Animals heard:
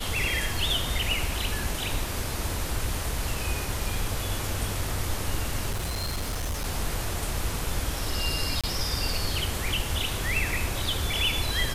Black-headed Grosbeak, Hermit Thrush, Orange-crowned Warbler